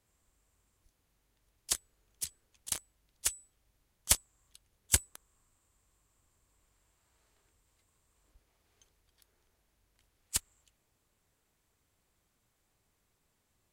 Cigarette Lighter + Sparkler
cigarette lighter & ignition of a sparkler,
the sparkler burns down;
(stereo)
burning, fire, lighter, sparkler